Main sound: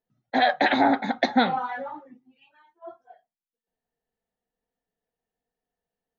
throat clearing